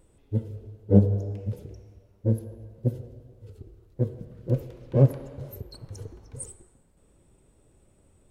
The putipù is a percussion instrument used in Neapolitan folk music and, generally speaking in the folk music of much of southern Italy. (An alternative name is "caccavella".) The name putipù is onomatopoeia for the "burping" sound the instrument makes when played. The instrument consists of a membrane stretched across a resonating chamber, like a drum. Instead of the membrane being stuck, however, a handle is used to compress air rhythmically within the chamber. The air then spurts audibly out of the not-quite-hermetic seal that fastens the membrane to the clay or metal body of the instrument.
clay, percussion, caccavella